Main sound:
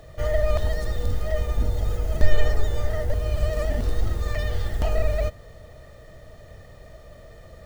mosquito